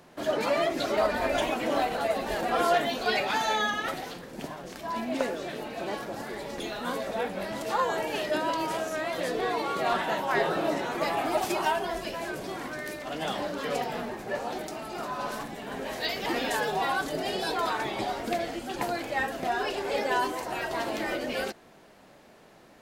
GL Hallway 3
Medium/Heavy high school hallway noise in between classes. Mic is moving against the flow of students to give the passing by effect.
betwen-classes, hs, hallway, high-school, students, talking